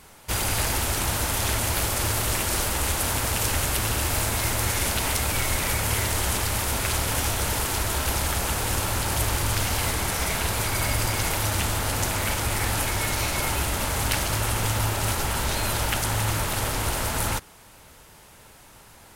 Rainy forest ambience sound
1 rain line + 4 forest sound line
rain recorded by Blue spark mic and Zoom sound card
plugin (reverb, saturn, EQ)